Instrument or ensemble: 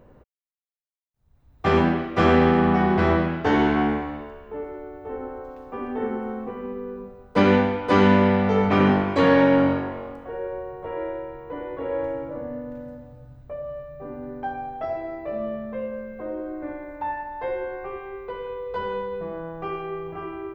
solo piano